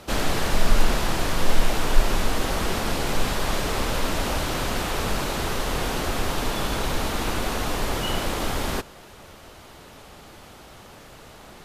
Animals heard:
Swainson's Thrush